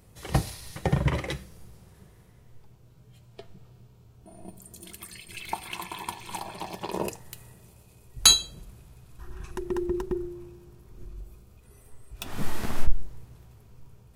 Kitchen - coffee or tea being poured into mug and stirred
A beverage such as coffee or tea being poured into a mug and stirred with a spoon.
cup, foley, pour, tea